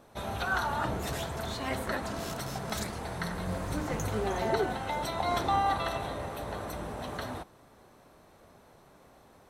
parkhaus rathaus galerie
soundscape in a parking garage that is meant to brighten the atmosphere in the parking garage a bit.
essen, rathaus, parkhaus